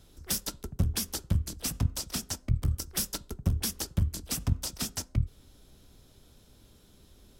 this is my mouth recorded about 7years ago. Number at end indicates tempo